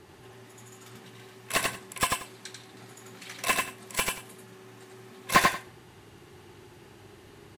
Light Switch Chain
This the sound of a lamp with a chain switch being turned on and off.